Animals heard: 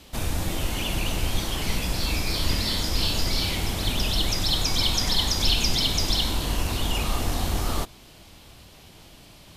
Ovenbird, Red-eyed Vireo, Rose-breasted Grosbeak